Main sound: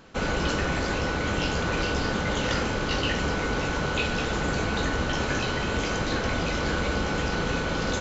pump